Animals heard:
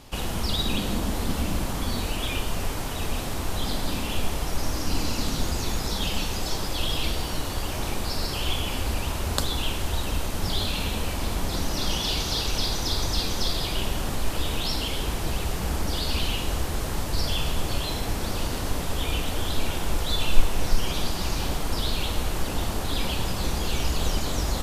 Black-and-white Warbler, Chestnut-sided Warbler, Eastern Wood pewee, Ovenbird, Red-eyed Vireo